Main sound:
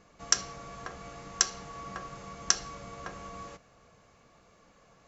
valve